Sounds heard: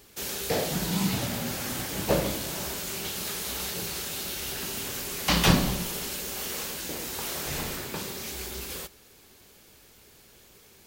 door open close, running water